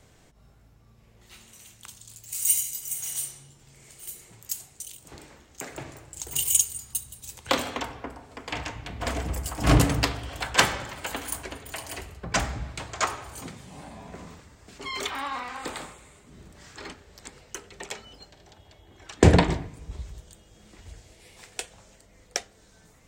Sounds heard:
door open close, footsteps, keychain, light switch